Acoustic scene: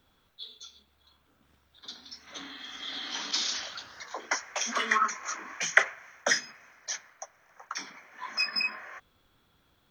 elevator